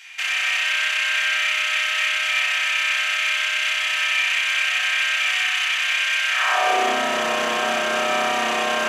Portable Compressor
A stereo field-recording of a portable 12V compressor pumping air into a tire. Rode NT4 > FEL battery pre-amp > Zoom H2 line in.